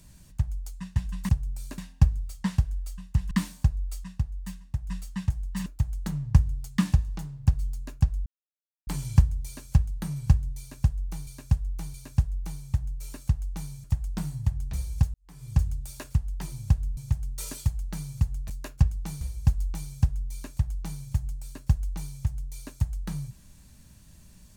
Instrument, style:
drum kit, afrocuban